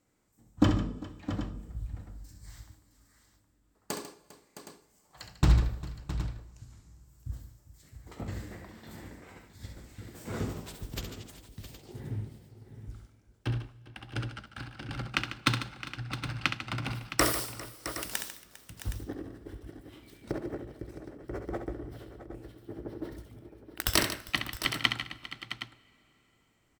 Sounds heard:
door open close, footsteps, keyboard typing, light switch